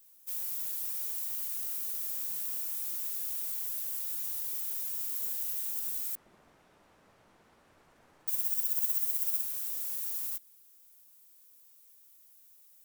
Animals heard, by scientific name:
Omocestus bolivari